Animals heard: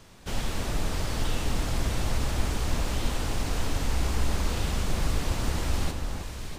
Red-eyed Vireo